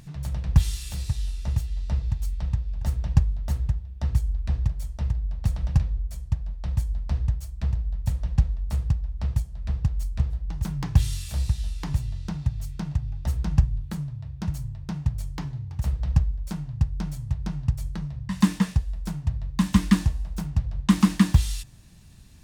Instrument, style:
drum kit, jazz